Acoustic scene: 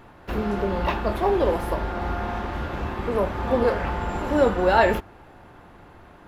restaurant